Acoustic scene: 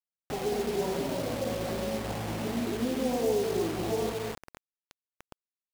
cafe